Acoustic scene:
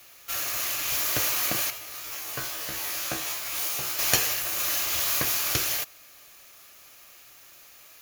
kitchen